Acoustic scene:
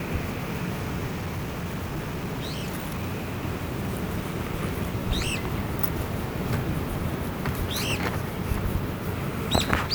park